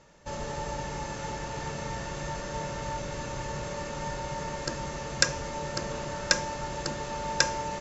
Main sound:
valve